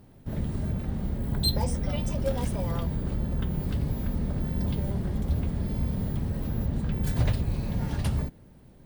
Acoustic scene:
bus